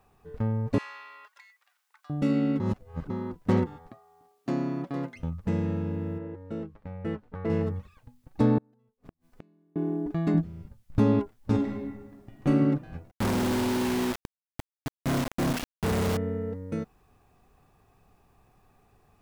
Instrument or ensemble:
acoustic guitar